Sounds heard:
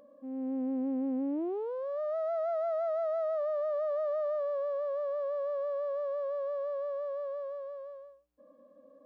musical instrument, music